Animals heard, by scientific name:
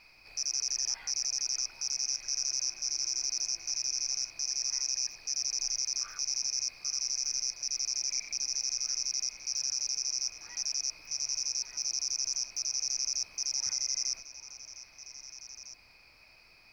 Svercus palmetorum